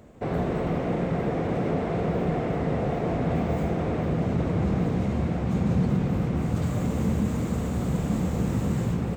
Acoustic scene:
subway